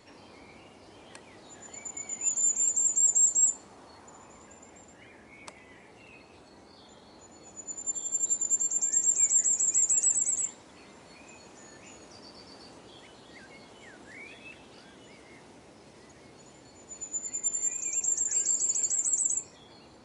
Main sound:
bird chirp